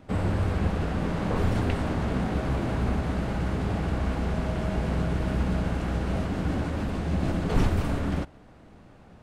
I riding in the bus and suddenly ended electricity.
Recorded: 2010-10-21.